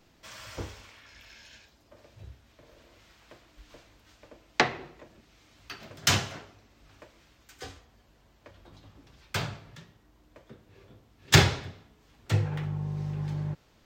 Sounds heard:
door open close, microwave, running water